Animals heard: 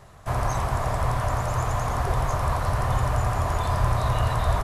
Black-capped Chickadee, Song Sparrow